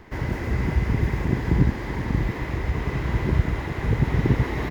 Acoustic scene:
street